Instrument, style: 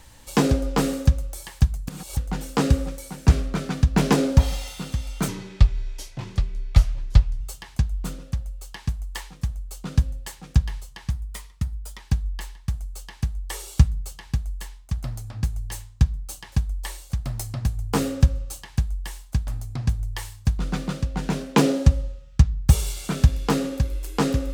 drum kit, afrocuban